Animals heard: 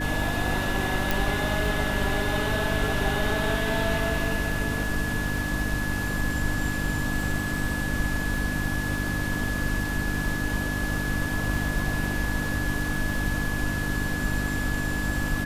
Golden-crowned Kinglet